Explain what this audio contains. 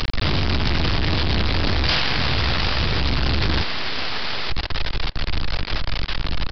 I'm a student studying sound and I and recording sounds this is one of the recordings.
This sound is a dry stick broken in half by hand.